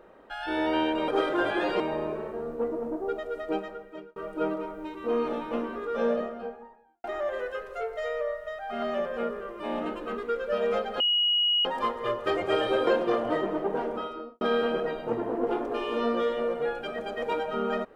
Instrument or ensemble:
wind octet